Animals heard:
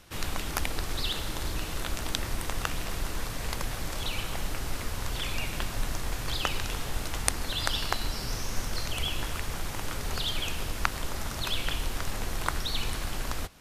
Black-throated Blue Warbler, Red-eyed Vireo